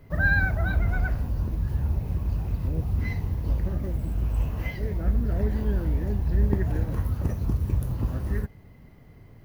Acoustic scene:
park